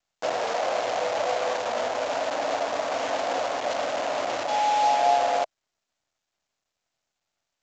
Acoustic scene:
bus